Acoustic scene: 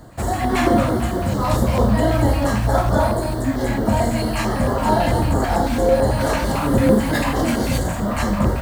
cafe